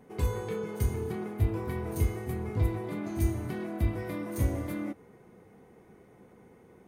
Guitar Jam-Loop "Hyperspace Leap"
This is experimental performace with Ableton live, where i using acoustic-guitar, Electric-guitar, Double bass, tmbourine and shaker like percussion, and Novation lanchKey mini and Akai Lpd 8 like midi-controllers. Melodic and sentimental music, using fingerpicking technique.
Tempo - 100 bpm.
live, electric-guitar, music, Abletonlive, oscillation, instrumetal, song, sound, double-bass, Shaker, sentimental, melodies, percussion, beautiful, Jam, experimental, improvisation, kick, echo, fingerpicking, performance, electronic, chords, loops, acoustic-guitar, tambourine, melodical, guitar, solo